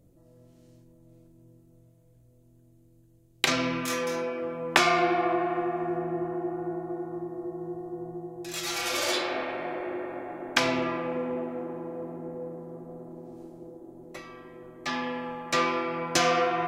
Khim (Thai Stringed Instrument)
This is a flat laying stringed instrument from Thailand called a Khim. It is similar to a zither, with many strings and played with leather-tipped bamboo sticks. I don't know how to properly play or tune the instrument, so I am just making some cool sounds with it.